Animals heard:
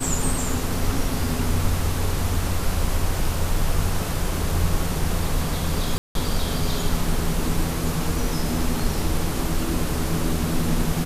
Bay-breasted Warbler, Brown Creeper, Ovenbird